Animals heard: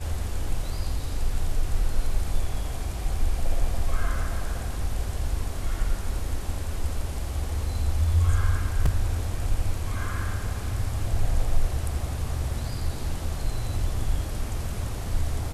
Black-capped Chickadee, Eastern Phoebe, Red-bellied Woodpecker